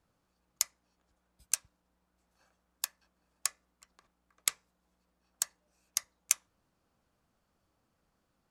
toggle switches 3
Chromium toggle switches from an old Videotek 2 Channel studio talkback studio monitor. Sennheiser ME66 to M Audio Delta